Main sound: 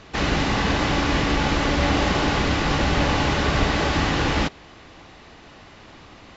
fan